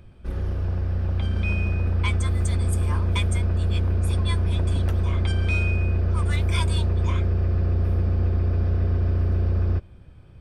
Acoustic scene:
car